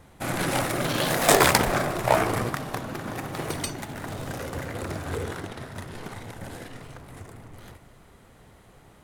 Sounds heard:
skateboard, vehicle